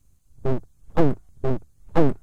Drink gulp
The sound of someone drinking a drink of some sort.
drinking, gulp, thirsty